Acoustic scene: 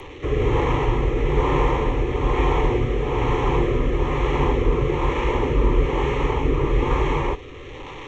elevator